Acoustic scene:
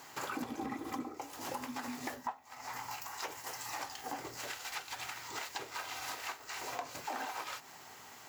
kitchen